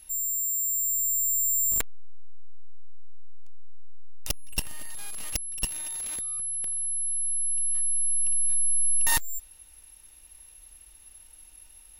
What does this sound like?
importing a blender model i made into audacity using the import raw function.
(warning: contains high frequency noise)
buzzing, random